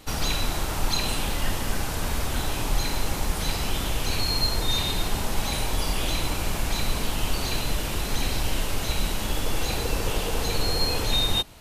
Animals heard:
American Robin, Black-capped Chickadee, Brown Creeper